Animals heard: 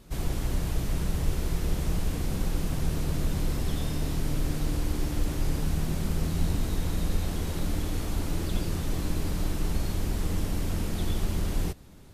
Blue-headed Vireo, Winter Wren